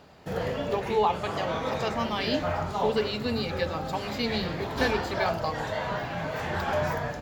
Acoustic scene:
restaurant